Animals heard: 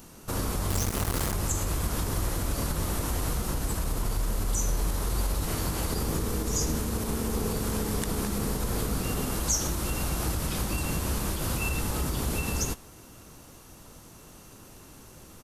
Melodious Blackbird, Rufous-capped Warbler